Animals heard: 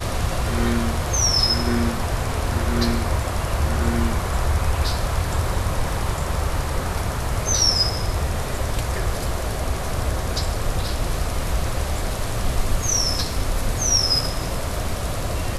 Red-winged Blackbird